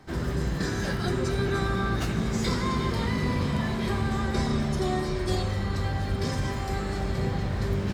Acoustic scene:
street